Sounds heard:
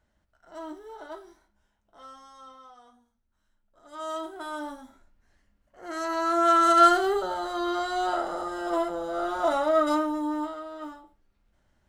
human voice